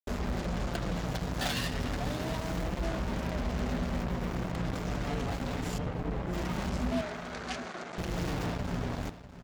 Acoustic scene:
restaurant